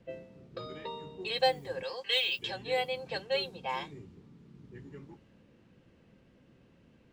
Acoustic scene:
car